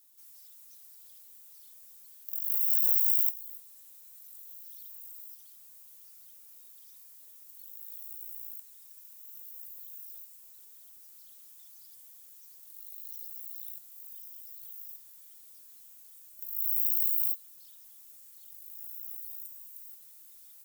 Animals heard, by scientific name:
Saga hellenica